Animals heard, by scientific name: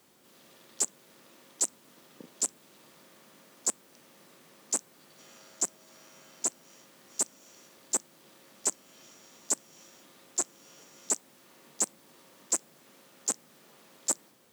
Eupholidoptera schmidti